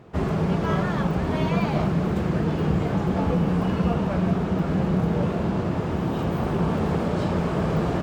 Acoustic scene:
subway station